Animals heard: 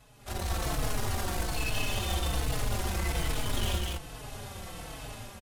Scarlet Tanager, Wood Thrush